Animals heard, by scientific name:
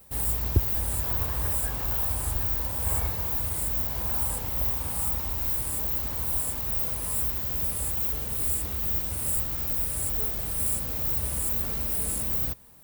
Cicadatra atra